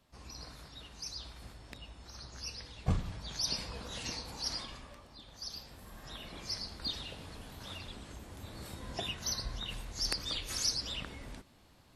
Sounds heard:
chirp and tweet, bird, wild animals, animal, bird vocalization and bird call and bird song